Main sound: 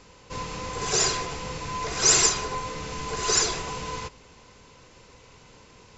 slide rail